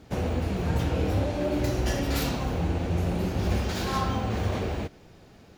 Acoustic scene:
cafe